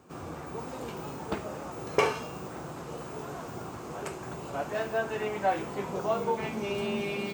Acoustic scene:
cafe